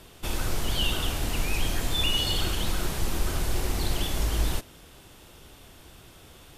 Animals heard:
American Crow, Blackburnian Warbler, Red-eyed Vireo, Rose-breasted Grosbeak